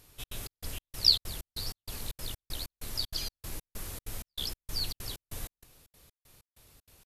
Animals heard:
Eurasian Skylark, Hawaii Amakihi